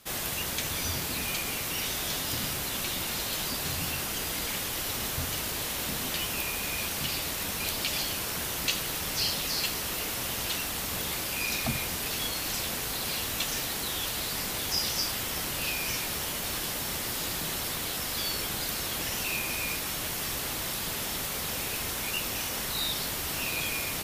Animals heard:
Pale White-eye